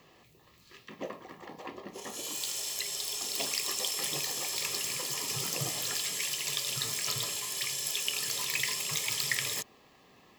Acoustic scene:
restroom